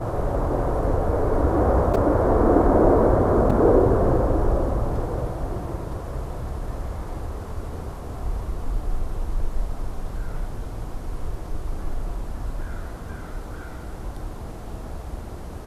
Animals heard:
American Crow